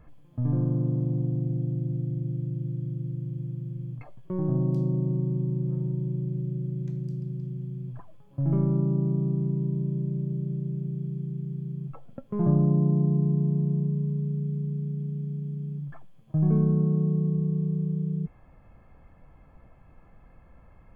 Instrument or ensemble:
electric guitar